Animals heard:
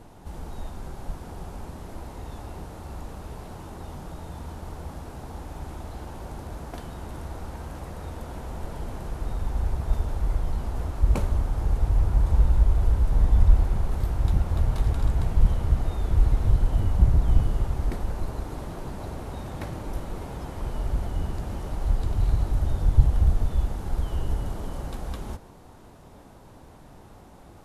Blue Jay, Red-winged Blackbird